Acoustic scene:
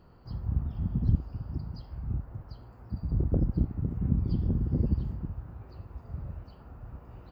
street